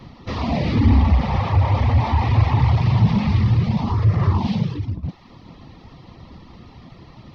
FTZ GC 121 SSFullTurbo
Sounds of bigger and smaller spaceships and other sounds very common in airless Space.
How I made them:
Rubbing different things on different surfaces in front of 2 x AKG S1000, then processing them with the free Kjearhus plugins and some guitaramp simulators.
Phaser, Warp